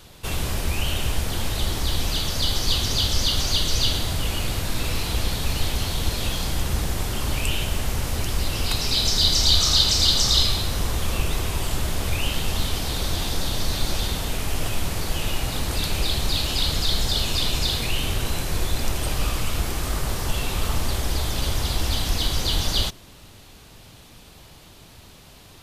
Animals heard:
American Robin, Great Crested Flycatcher, Ovenbird, Red-eyed Vireo